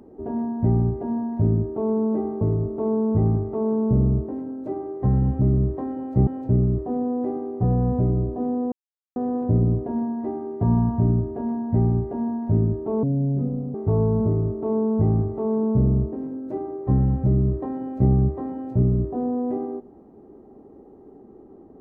Dark loops 003 simple mix 80 bpm
80, 80bpm, bass, bpm, dark, loop, loops, piano